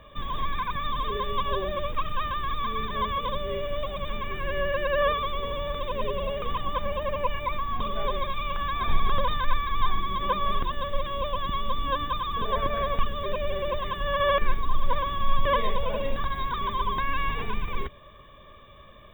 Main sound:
mosquito